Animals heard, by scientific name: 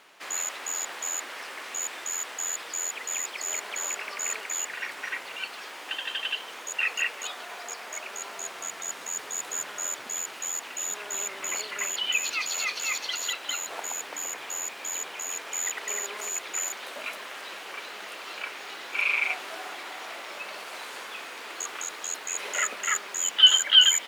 Natula averni